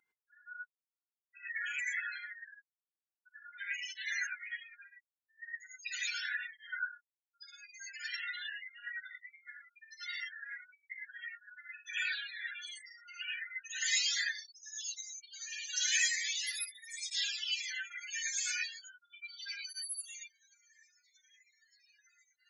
Water wave Beach Peoples ships Field-recording 200815 0037
Water wave Beach Peoples ships Field-recording
Recorded Tascam DR-05X
Edited: Adobe + FXs + Mastered
shore, field-recording, ships, beach, coast, seaside, vast, speak, Peoples, water, people, ocean, waves, sea, Peaceful, nature, wave